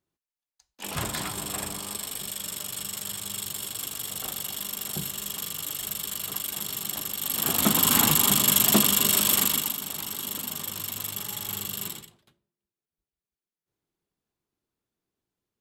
Electronic Gate Open 03
start, motor, machine, engine, gate